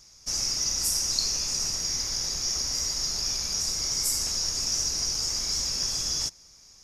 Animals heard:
Hauxwell's Thrush